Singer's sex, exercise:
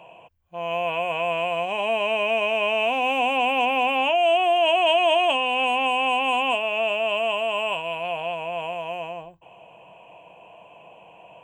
male, arpeggios